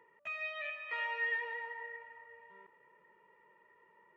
A solo guitar sample recorded directly into a laptop using a Fender Stratocaster guitar with delay, reverb, and chorus effects. It is taken from a long solo I recorded for another project which was then cut into smaller parts and rearranged.